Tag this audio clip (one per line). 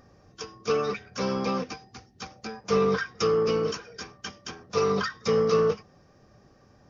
acoustic-guitar
guitar-solo
gibson